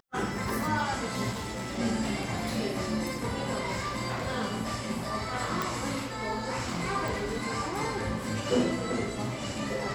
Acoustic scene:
cafe